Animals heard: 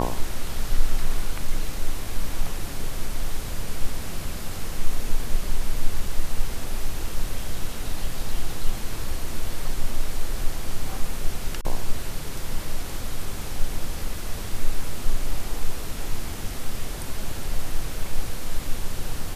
Ovenbird